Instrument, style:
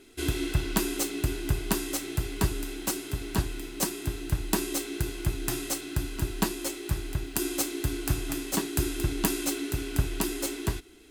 drum kit, latin